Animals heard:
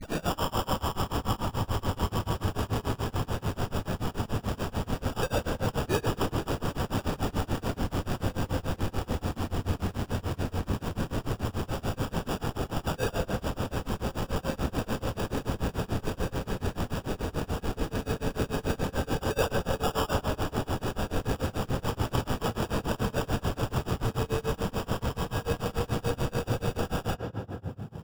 Black-and-white Warbler, Black-capped Chickadee, Black-throated Green Warbler, Chestnut-sided Warbler, Eastern Wood pewee, Ovenbird, Scarlet Tanager